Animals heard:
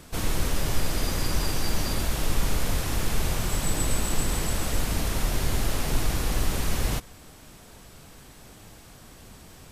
Blackpoll Warbler, Yellow-rumped Warbler